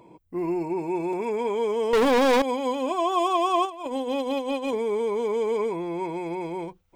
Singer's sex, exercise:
male, arpeggios